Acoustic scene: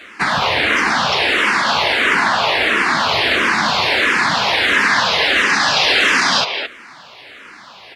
street